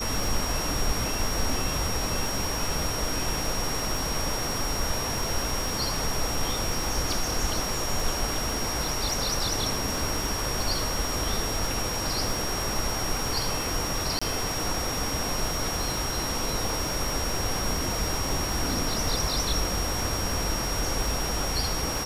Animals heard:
Dusky Flycatcher, MacGillivray's Warbler, Mountain Chickadee, Red-breasted Nuthatch, Wilson's Warbler